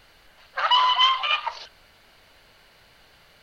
Me screaming. Yes, flowers do like to scream. A lot. God, I have no life :)